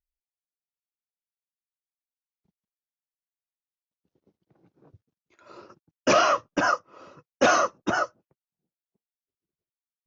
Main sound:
cough